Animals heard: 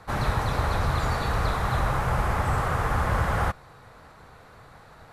Northern Cardinal